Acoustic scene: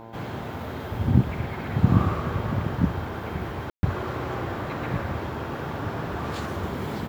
residential area